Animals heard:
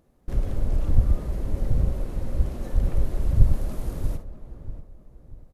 Canada Goose